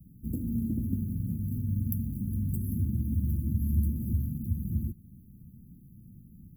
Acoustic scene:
restaurant